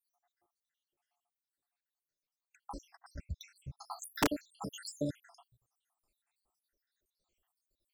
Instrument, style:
drum kit, pop